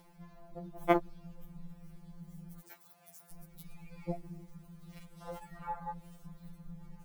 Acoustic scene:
park